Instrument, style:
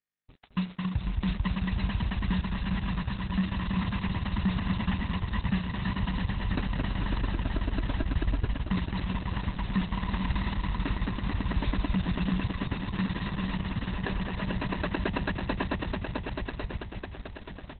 drum kit, funk